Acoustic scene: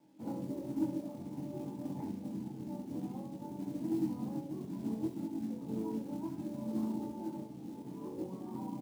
car